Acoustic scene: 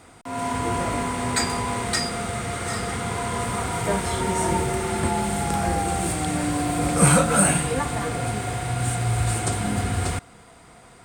subway